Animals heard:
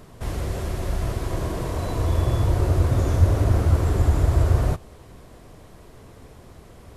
Black-capped Chickadee